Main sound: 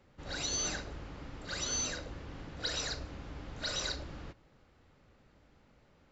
slide rail